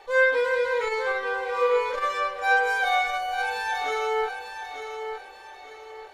Ungdoms synden (translates to: The sin of adolescence) is a traditional swedish melody (style: polska) from Boda in Dalarna Sweden.
The melody is compsed by Röjås Jonas, aledgely played to him in his old age, by a fellow fiddler. "Who has made that song?" Jonas asked. "You did - many years ago" the player replied "That must have been my sin of adolescense" the composer replied.
This is just the first phrase of the melody recorded by me.
The Boda polska rythm is based in 3/4, but somewhat unevenly spaced.
Every village in the neighboorhood have their distinct muiscal dialect, in the way of how to play a polska. The Boda musical dialect is reputaded throughout Scandinavia.
Recorded with Zoom H4 in my living room Copenhagen.